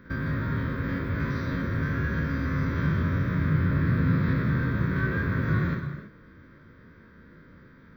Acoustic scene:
bus